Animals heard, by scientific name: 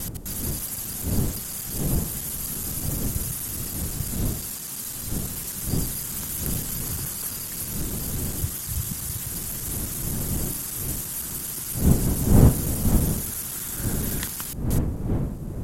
Gryllus campestris